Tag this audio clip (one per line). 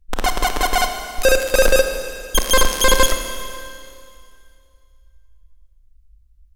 click
noise
modulate
beep
glitch